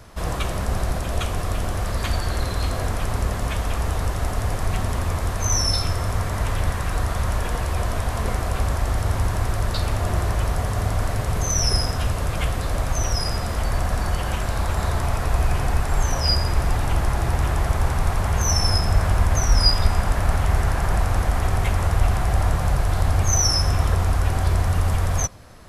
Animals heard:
Red-winged Blackbird